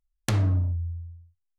tom dnb
made by mixing synthesized sounds and self-recorded samples, compressed and EQ'd.
drum-n-bass, fat, tom, tom-tom